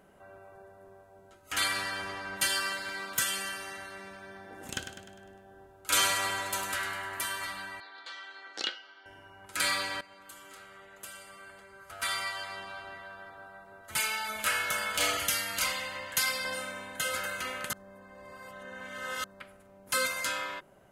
Taishōgoto? Taisho koto? Nardan harp? Keyboard-koto? Typewriter-koto? Nagoya Harp? Banjo-keyboard? Bul-bul-tarang? Indian banjo? Japan Banjo? Benju? Akkordolia? Kottafoshi? Medolin?
The father of a Japanese friend of mine bought this instrument for cheap in a local thrift shop. I didn't know of its existence. I believe it's supposed to be a keyboard version of the strummed (plectrum) Japanese koto. For some reason it felt more indian than Japanese to me, or middle eastern, probably because of the drone-string.
Zoom H2n MS-stereo recording.